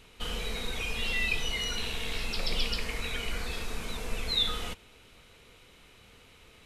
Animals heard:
Apapane